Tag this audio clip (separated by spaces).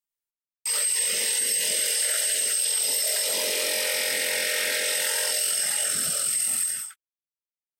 construction harsh